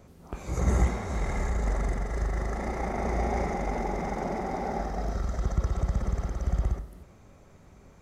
Soft Growl 1
A soft, rumbling creature growl.
beast, beasts, creature, creatures, creepy, growl, growls, horror, monster, scary